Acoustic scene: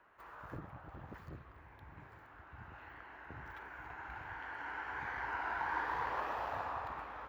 street